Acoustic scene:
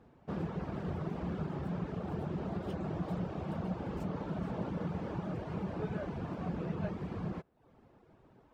subway station